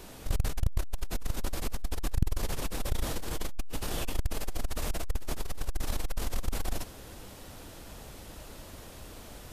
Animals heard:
Scarlet Tanager